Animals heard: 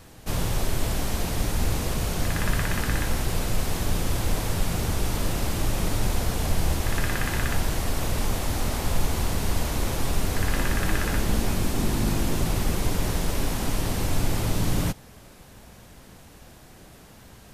Downy Woodpecker